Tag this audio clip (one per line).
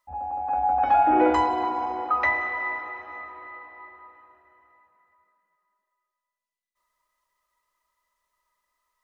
conclusion
exclamation-mark